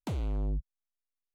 Distorted kick created with F.L. Studio. Blood Overdrive, Parametric EQ, Stereo enhancer, and EQUO effects were used.
distortion, drumloop, beat, hard, drum, trance, kick, progression, synth, distorted, techno, hardcore, kickdrum, bass, melody